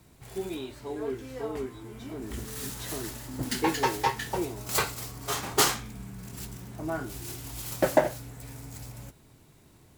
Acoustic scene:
cafe